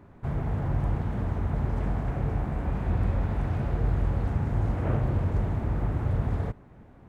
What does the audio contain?
Hamburg City Harbour #3
Sounds of the busy Hamburg harbour at night as heard from across the Elbe river, general noise, sounds of container cranes and transporters with their specific siren sounds can be heard from time to time. wind noises of the nearby buildings increase over the duration of the recording.
blends well with the other 2 recordings of the "Hamburg City Harbour" pack.